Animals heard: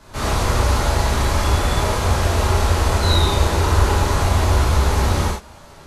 Black-capped Chickadee, Red-winged Blackbird